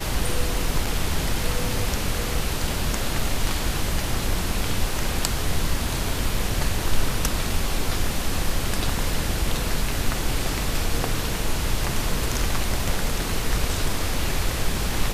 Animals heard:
Mourning Dove